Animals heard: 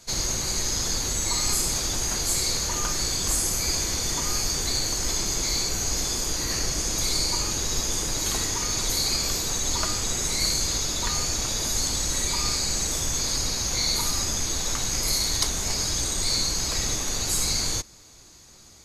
unidentified bird